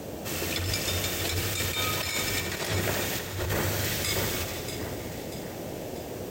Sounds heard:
cutlery dishes, running water